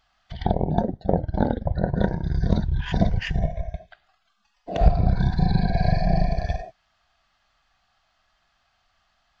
Dragon Long 1/14
Fits any thing with dragons and dinosaurs
Dinosaurier, Dragon, Monster, Speak, breathing, dinosaur